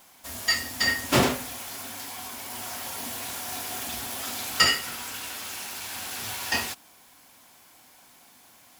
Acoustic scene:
kitchen